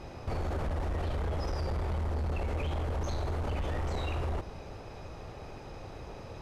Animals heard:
Gray Catbird